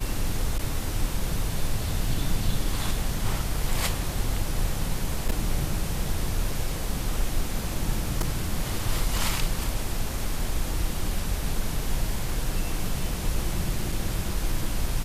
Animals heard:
Ovenbird